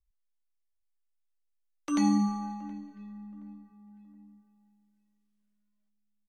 notification 3 (bad)
game sound for a negative action
bad, game, notification, ping